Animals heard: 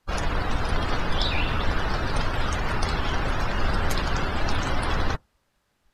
Red-eyed Vireo